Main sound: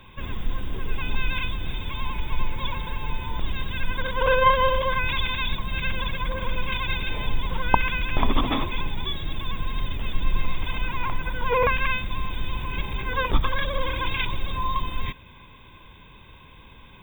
mosquito